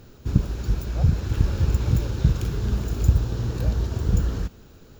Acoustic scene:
residential area